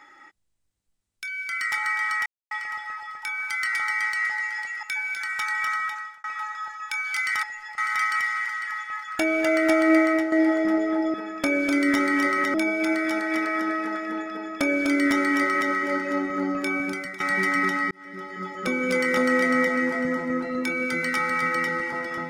fantasy tune
Fantasy music created for various purposes. Created with a syntheziser and recorded with MagiX studio.